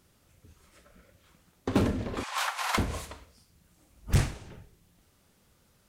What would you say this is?
fridge oc 2
Opening fridge, taking out milk. Putting milk back, closing fridge.
door, fridge, kitchen, milk